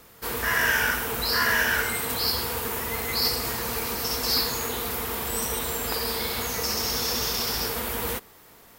A swarm of bees in a tree recorded near Rode, Somerset, UK in May 2017.
Somerset, birds, bees, England, spring, birdsong, swarm, UK, nature, field-recording, rural, ambience, insects, countryside